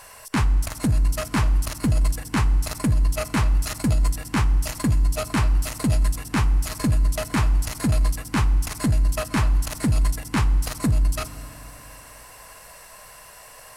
An assembled loop made out of samples, some of them being from free vsts like Adern KickMe and Dream Drums and are further processed using free effect plugins. Other are from free sample packs and are also gently processed to death and beyond.
Percussion, Beat, Techno, House, Oldschool, Loop, Gritty, Drums, Dance